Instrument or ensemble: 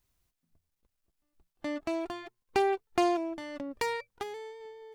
acoustic guitar